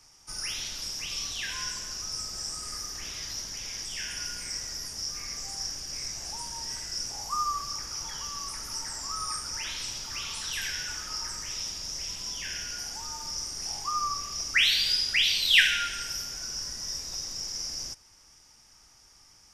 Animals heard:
Gray Antbird, Screaming Piha, Thrush-like Wren, unidentified bird